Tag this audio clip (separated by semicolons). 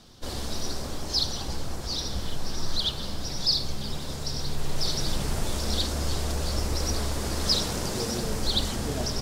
ambiance; ambient; bird; countryside; field-recording; forest; nature; village